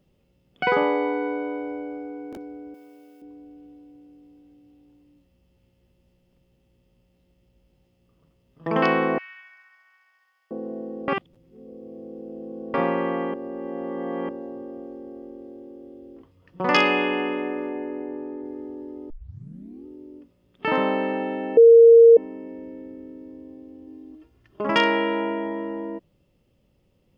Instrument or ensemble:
electric guitar